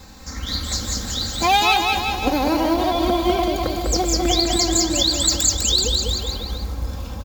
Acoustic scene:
park